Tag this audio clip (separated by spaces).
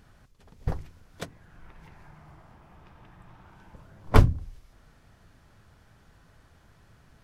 car door